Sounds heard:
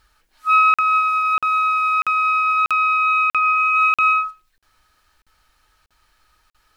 wind instrument and woodwind instrument, musical instrument, music